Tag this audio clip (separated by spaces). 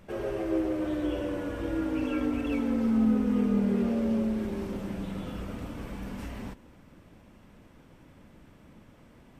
DSA Thunderbolt